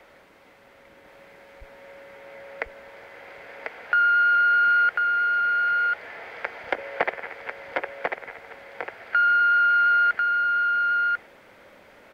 answering machine beeps clicks phone line hum april 95
Telephone static, clicks, beeps from answering machine. April 1995.
answering, beeps, machine, phone, telephone